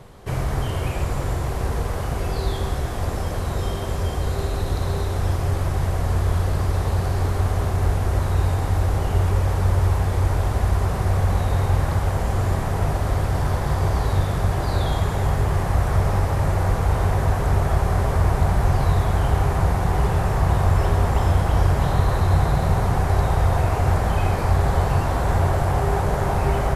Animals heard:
American Robin, Northern Cardinal, Red-winged Blackbird, Song Sparrow